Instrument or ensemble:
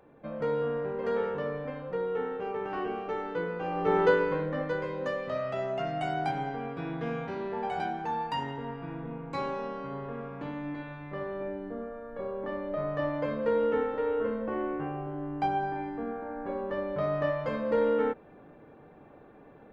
solo piano